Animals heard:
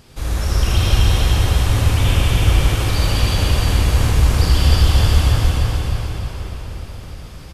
Red-eyed Vireo